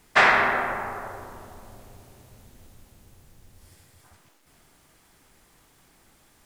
ambix reverb created with a cap gun in a silo recorded in AmbiX on a zoom H3-vr
Reverb, Impulse, B-format, Response, Ambisonic, AmbiX, IR